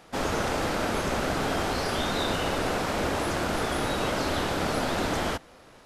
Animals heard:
Rufous-breasted Wren